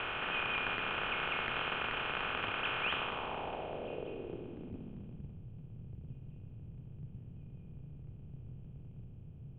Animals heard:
Hawaii Amakihi, Iiwi